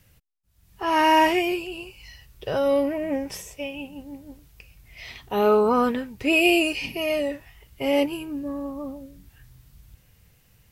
'I don't think I want to be here any more'
A female voice singing a line that could be used in a song. :) (Sorry for lack of detail, I'm pretty busy nowadays)